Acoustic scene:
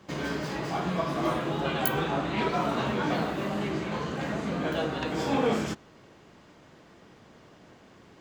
restaurant